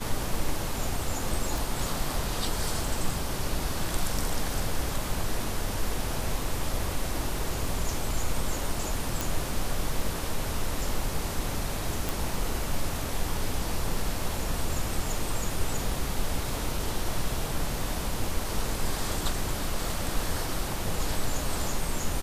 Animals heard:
Blackburnian Warbler